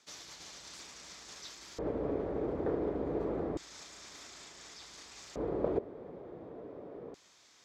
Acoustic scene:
residential area